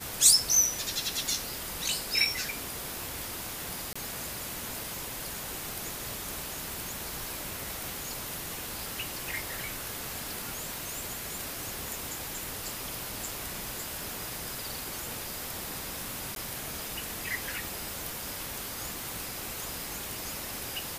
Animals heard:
African Gray Flycatcher, Common Bulbul, Red-cheeked Cordonbleu